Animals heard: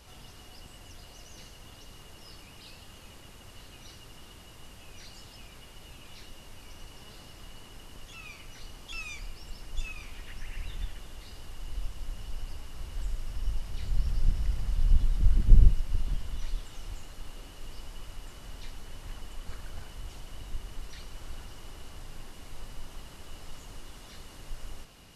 Black-headed Saltator, Brown Jay